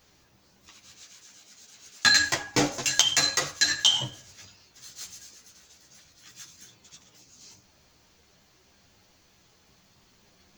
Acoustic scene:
kitchen